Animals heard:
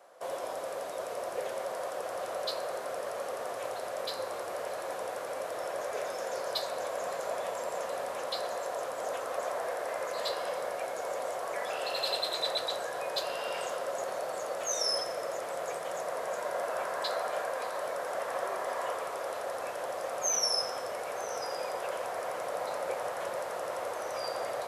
Red-winged Blackbird